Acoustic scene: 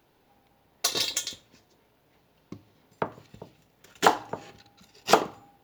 kitchen